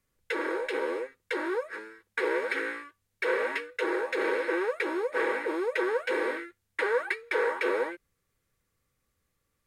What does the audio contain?
broken toy
a recording using the edirol r-09 of my little boy's musical toy running on very low batteries! some great noises...
toy, broken, childs